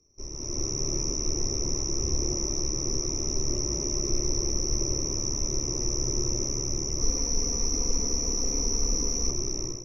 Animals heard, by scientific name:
Eunemobius carolinus